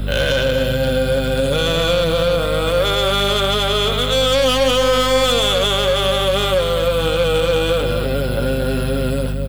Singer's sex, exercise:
male, arpeggios